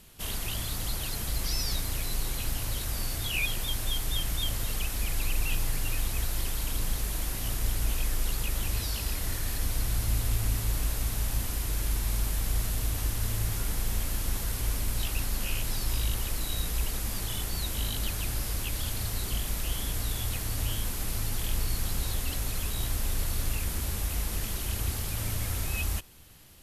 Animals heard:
Eurasian Skylark, Hawaii Amakihi